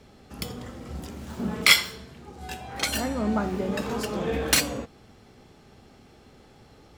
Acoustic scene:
restaurant